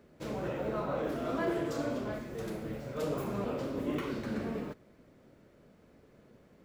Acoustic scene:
crowded indoor